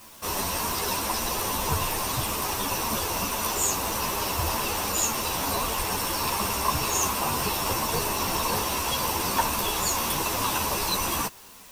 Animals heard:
White-eyed Slaty-Flycatcher